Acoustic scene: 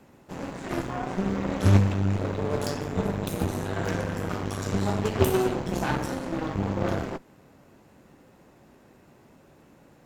restaurant